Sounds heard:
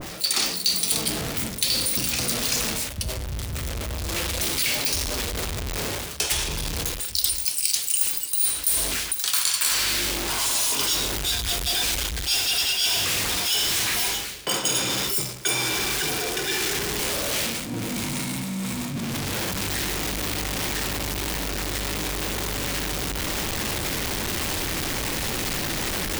cutlery dishes, door open close, keychain